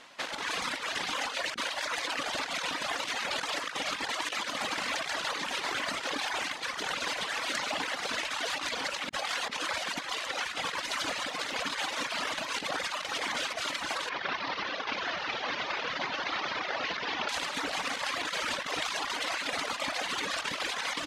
waterfall in the forest rear
waterfall in the forest
waterfall, water, forest, field-recording, nature, stream, river